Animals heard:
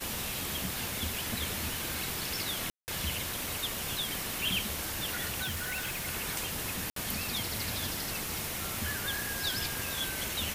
Scarlet-chested Sunbird